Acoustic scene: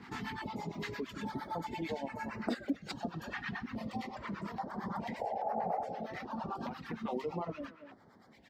restaurant